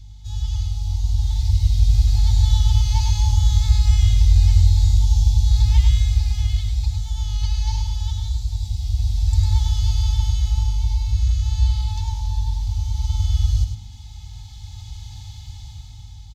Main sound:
mosquito